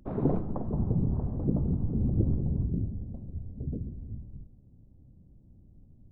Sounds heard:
thunder, thunderstorm